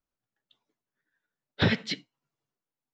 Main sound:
sneeze